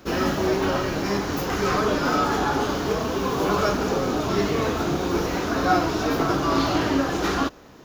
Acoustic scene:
restaurant